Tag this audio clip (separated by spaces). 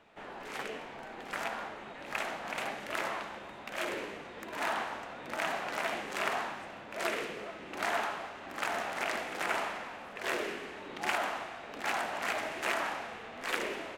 2 setembre inde 11 independencia 2021